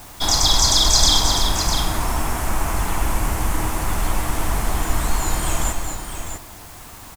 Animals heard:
Blackburnian Warbler, Eastern Wood pewee, Ovenbird, Red-eyed Vireo